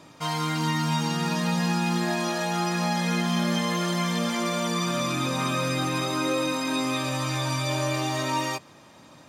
Civil Destruction 2(No FX)
beat, drumloop, melody, pad, phase, progression, sequence, strings, synth, techno, trance